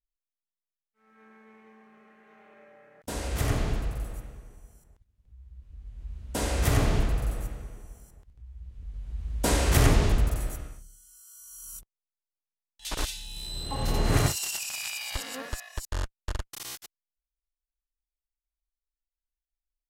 Impact Metal Texture
Metal and oxide impact.
Big crush of metal.
big, Impact, crushes, oxide, Metal, Smash, scrap